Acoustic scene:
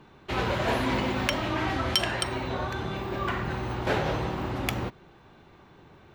restaurant